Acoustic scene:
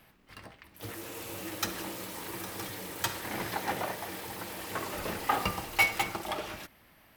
kitchen